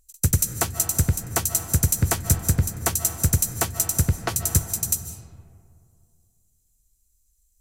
SMG Loop Drum Kit 1 Mixed 160 BPM 0098
drumloop, 160-BPM